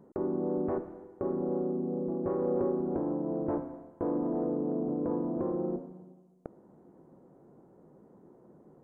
Random Rhodes Riff
Just a nice Rhodes riff developed by listening to some Latin-American jazz, with The free MrRay73 VST sequenced in Madtracker2, with some automation on the strength of the keys to simulate actual play.
BPM: 171.5
Chords:
E G B D F#
E G B C# F#
D F A C E
D F A B E
jazzy, phrase, riff